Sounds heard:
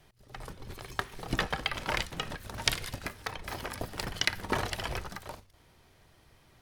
rattle